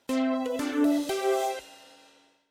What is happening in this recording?
game-win
This is a small fanfare progression for when a player wins a game. Created in GarageBand and edited in Audacity.